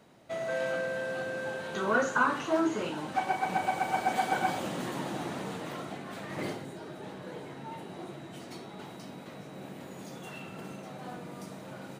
Singapore MRT In Train
Singapore MRT iPhone.